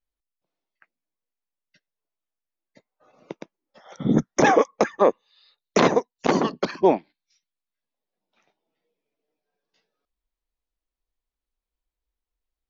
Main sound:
cough